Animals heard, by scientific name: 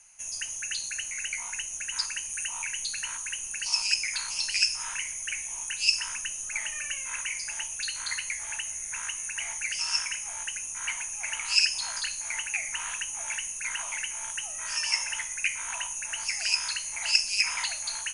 Dendropsophus minutus, Dendropsophus nanus, Leptodactylus podicipinus, Physalaemus albonotatus, Physalaemus cuvieri, Scinax fuscovarius